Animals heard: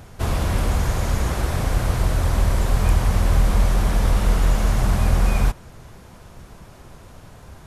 Tufted Titmouse